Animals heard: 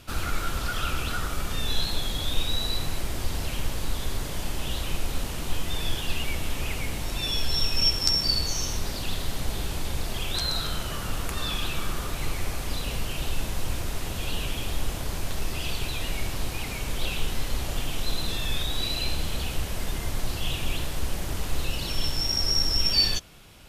American Crow, Black-throated Green Warbler, Blue Jay, Eastern Wood pewee, Red-eyed Vireo